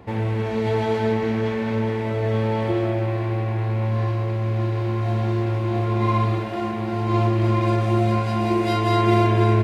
Dark Scandinavian Orchestra Slow Chill Relax Mood Sad Cinematic Atmo Amb Soundscape Surround
Sad, Cinematic, Dark, Atmo, Mood, Soundscape, Slow, Surround, Chill, Orchestra, Ambient, Amb, Relax, Scandinavian, Atmosphere